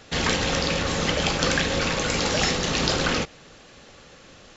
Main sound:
pump